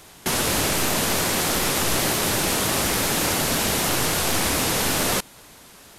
white noise with some low frequencies
White noise with wide range of spectrum
noise, white, white-noise